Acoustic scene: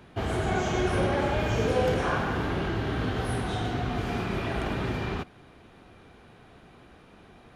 subway station